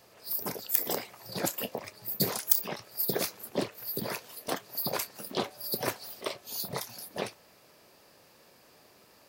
Shaking Listerine
class, sounds